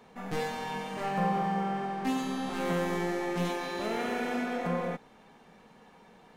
Random but somewhat musical output from an Analog Box circuit I created called "DroneQuartet", presumably because it drives 4 separate instruments that wander somewhat randomly from a central note in the same scale. Some of the played notes slide, most do not. It's just a strange effect, overall. I ended up trimming it and adjusting the amplitude somewhat in Cool Edit Pro, but the chorusing and reverb effects are all from the Analog Box circuit itself (except at the fade out, where I thought it best to add some just there, in CEP). This is not a loop, though I did look for a good place to splice it into a loop -- just never could find a good place (very long reverb makes it especially hard to find a seamless edit point). You might have better luck with that. But otherwise it's long enough that you can probably just excerpt a piece for whatever purpose you might find for this sort of thing.
abox, drone, music, plucked, string, synthetic